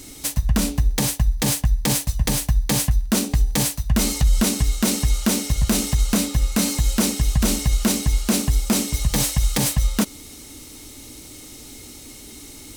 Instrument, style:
drum kit, punk